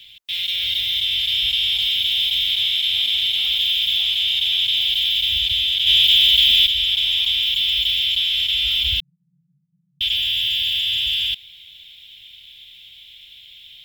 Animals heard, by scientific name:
Diceroprocta grossa